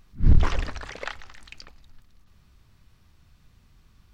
Splatter - body falling apart
Created from various sounds in audacity
Blood, Splatter